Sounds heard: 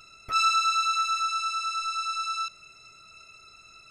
accordion, musical instrument, music